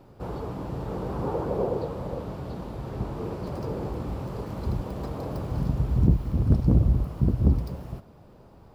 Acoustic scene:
park